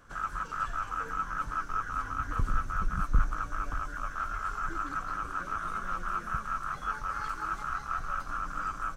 Recorded in Bangkok, Chiang Mai, KaPhangan, Thathon, Mae Salong ... with a microphone on minidisc
temples, street, machines, thailand